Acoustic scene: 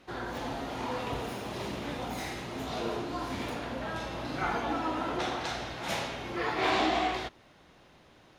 restaurant